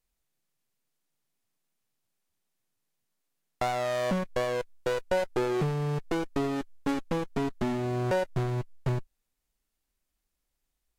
rave sound made with a Virus Access A
electronic, rave, techno, virus